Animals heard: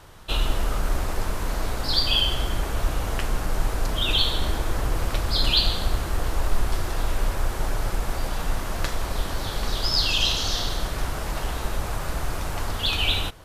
Ovenbird, Red-eyed Vireo